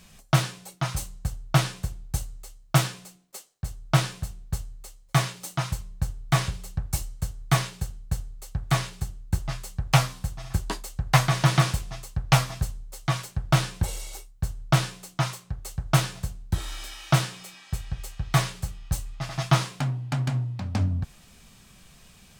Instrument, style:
drum kit, rock